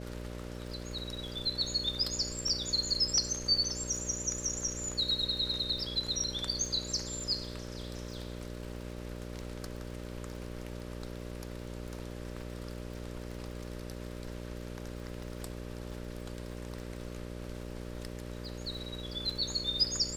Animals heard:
Ovenbird, Winter Wren